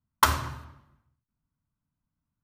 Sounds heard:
thump and thud